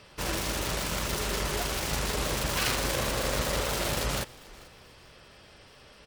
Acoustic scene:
residential area